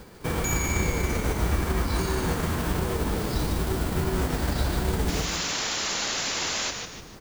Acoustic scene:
residential area